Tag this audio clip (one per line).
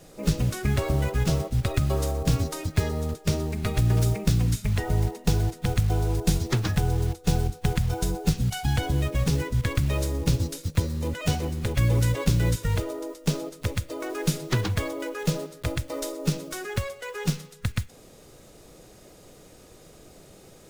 80s
bass
beat
comet
disco
drum
electronic
loop
portasound
pss170
retro
slide
snare
synth
techno
yamaha